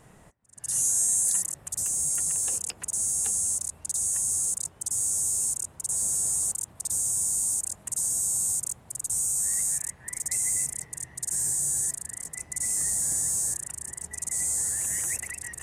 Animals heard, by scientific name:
Atrapsalta corticina